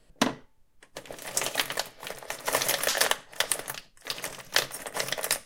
Coffee Machine - Select Pod
Selecting a coffee pod from box
appliances, kitchen, boil, cup, brewing, time, tea, kettle, maker, coffee-maker, brew, steam, water, espresso, hot, machine, coffee, appliance